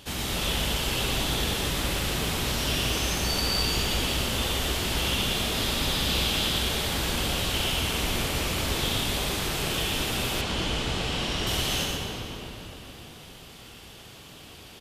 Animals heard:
Black-throated Green Warbler, Ovenbird, Red-eyed Vireo